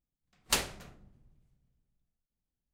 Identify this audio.
Metal Impact 2
The sound of kicking the wall inside a small metal shed.
Recorded using the Zoom H6 XY module.
bang, clang, hit, impact, loud, metal, strike